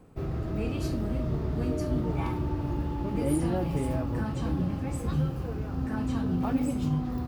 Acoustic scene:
subway